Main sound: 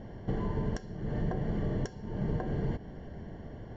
valve